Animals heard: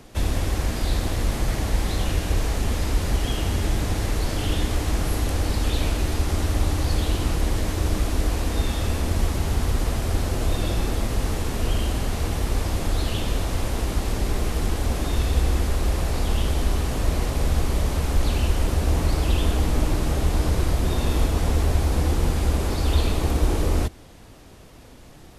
Red-eyed Vireo